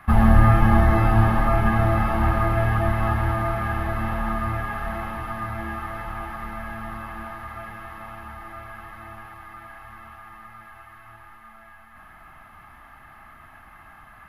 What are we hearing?
Originally made with an Alesis Ion Synthesizer and then processed through Absynth 5 with additional sound effects, mainly consisting of reverberation and granular synthesis.
*I'm open to take requests for certain sounds or music you may need for any project*.